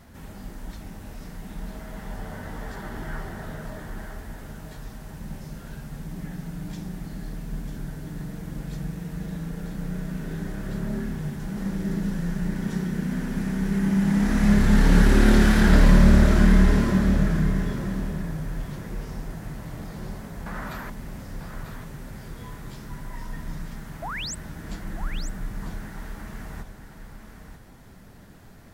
Room Ambience
Ambience, Bedroom, Indoors, Room